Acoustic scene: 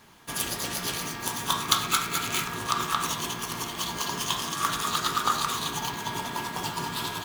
restroom